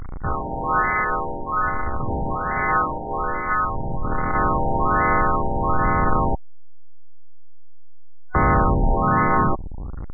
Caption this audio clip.
Weird Noisesw
a, g, t